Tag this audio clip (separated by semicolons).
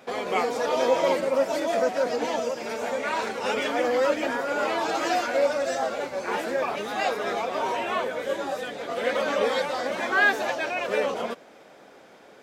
walla; spanish; cuban; shout; crowd; men; exterior; baseball; yell